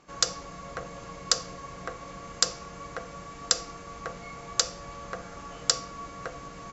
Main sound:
valve